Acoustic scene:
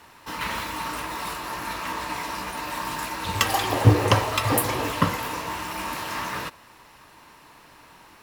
restroom